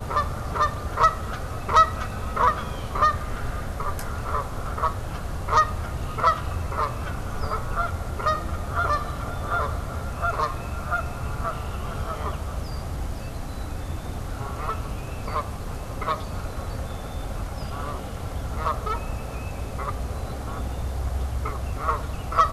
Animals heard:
Black-capped Chickadee, Blue Jay, Canada Goose, Tufted Titmouse